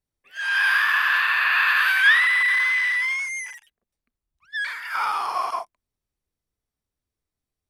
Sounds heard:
screech, screaming, human voice